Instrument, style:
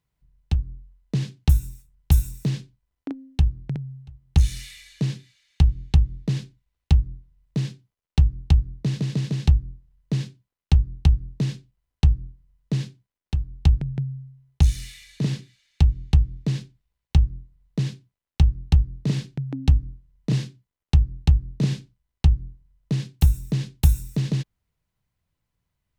drum kit, rock